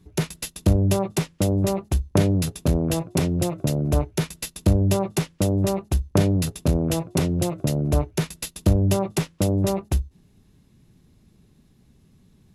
Bass loops 085 with drums long loop 120 bpm
beat, bpm, drum-loop, hip, 120, 120bpm, groove, bass, dance, groovy, loop, loops, rhythm, percs, funky, onlybass, drum, drums, hop